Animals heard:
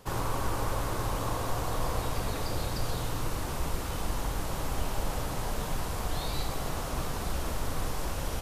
Black-throated Green Warbler, Hermit Thrush, Ovenbird